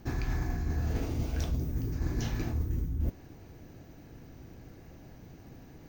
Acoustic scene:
elevator